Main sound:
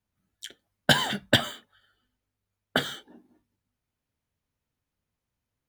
cough